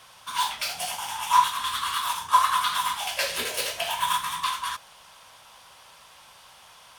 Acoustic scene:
restroom